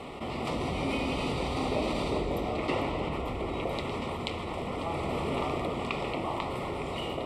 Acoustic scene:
subway station